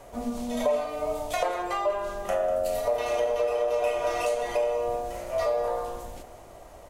chinese music pipa voice
chinese traditional music recorded in Suzhou
voice, pipa, chinese, concert, music, live